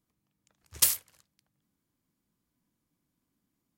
Coin Bag Pickup Drop
tempo, Fabric, Drop, heavy, fantasy, fast, medieval, metal, weight, Coin, rpg, role-playing, Gold, Purse, Bag, Pickup, Coins, Tokens, Sack, Token, Wallet, role-play, Money